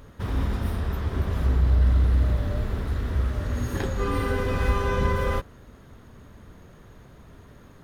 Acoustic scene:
bus